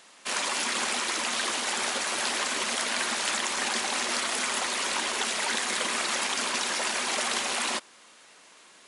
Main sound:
stream or river